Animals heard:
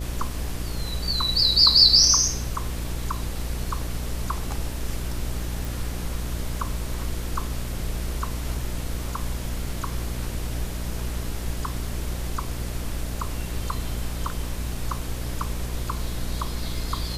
Black-throated Blue Warbler, Eastern Chipmunk, Hermit Thrush, Ovenbird